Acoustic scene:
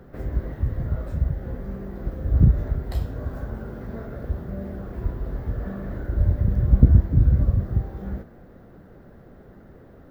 residential area